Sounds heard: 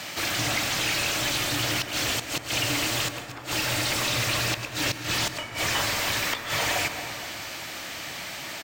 cutlery dishes, running water